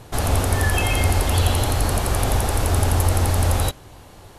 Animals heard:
Wood Thrush